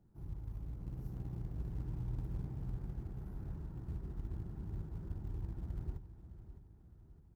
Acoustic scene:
car